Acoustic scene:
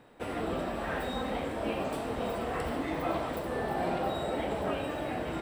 subway station